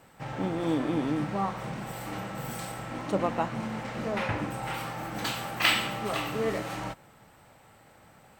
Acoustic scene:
cafe